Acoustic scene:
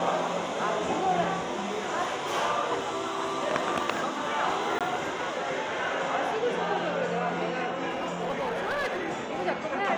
cafe